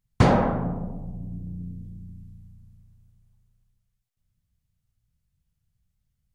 Plat mŽtallique gong mp lg
percussion, household